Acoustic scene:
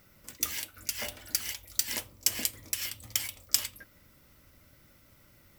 kitchen